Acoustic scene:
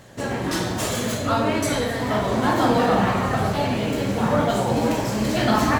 cafe